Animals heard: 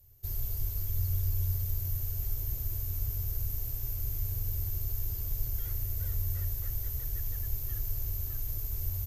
Erckel's Francolin, Hawaii Amakihi